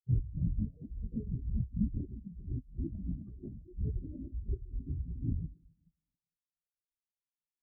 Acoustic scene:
subway station